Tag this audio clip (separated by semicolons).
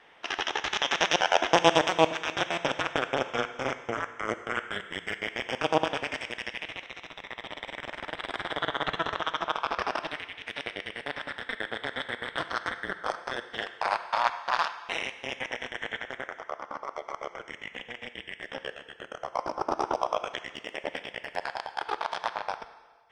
monophonic; 8; scary; monster; creepy; super; voice; creature; sound